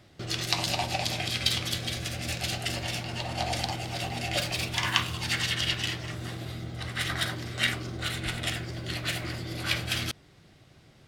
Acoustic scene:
restroom